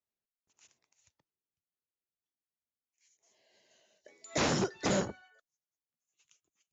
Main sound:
cough